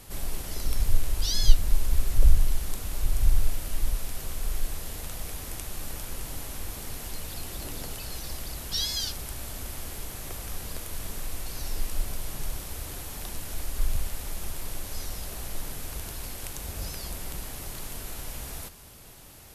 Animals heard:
Hawaii Amakihi